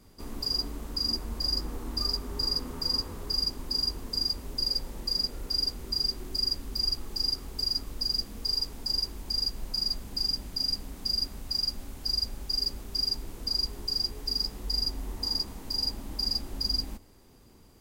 CRICKET ON CATS CREEP
Lone cricket looking for love
insect, summer, cricket, crickets, nature